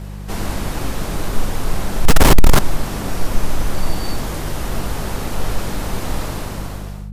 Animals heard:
Black-throated Green Warbler